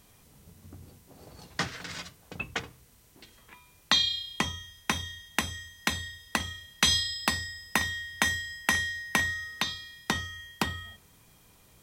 Paja, seppä työssä, takomista, karkaisu, palkeet / A smithy, blacksmith working, forging, bellows, hardening
Seppä takoo pajassa, välillä palkeet ja karkaisu.
Paikka/Place: Suomi / Finland / Somero, Sepänmäki
Aika/Date: 20.09.1988
Field-Recording, Finland, Finnish-Broadcasting-Company, Metal, Metalli, Soundfx, Suomi, Tehosteet, Yle, Yleisradio